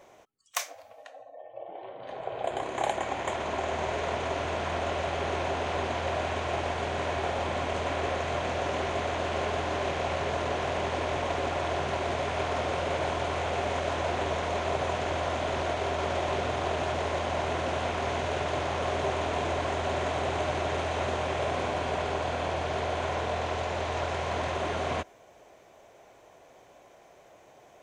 Fan heater 01
A fan heater in a bedroom.